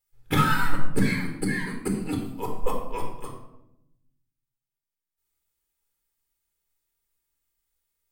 Japanese stereotype coughs and laughs
Me portraying a Japanese man coughing and laughing after taking a good lungful of 'smoke'
bong, cough, Japanese, laugh, hookah, smoke